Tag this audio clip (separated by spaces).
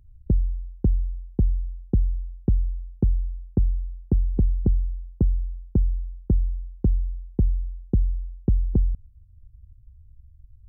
110bpm drumloop kick